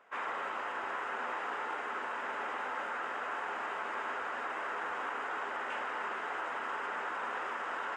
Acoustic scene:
elevator